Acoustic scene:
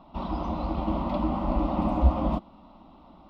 residential area